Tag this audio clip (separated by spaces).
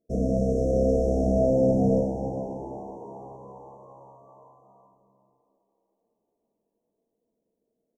orchestral arrival braaam scifi brass heroic movie battle tension inception cinematic hit suspense soundtrack hollywood rap mysterious trailer strings film epic fanfare dramatic